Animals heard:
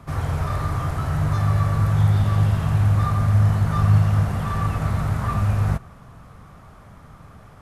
Canada Goose